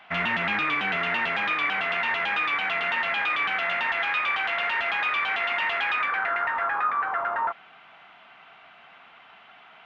Dual VCO's + filters in a fast sequence.